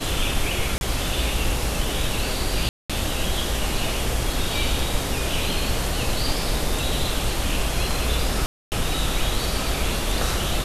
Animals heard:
unidentified bird